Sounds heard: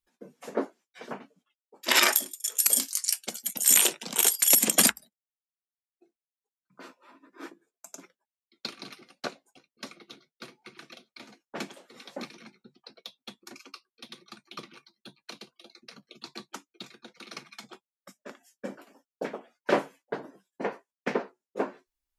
footsteps, keyboard typing, keychain